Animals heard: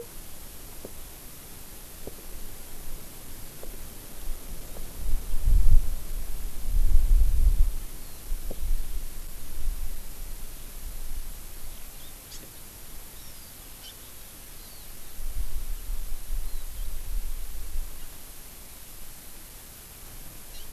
Hawaii Amakihi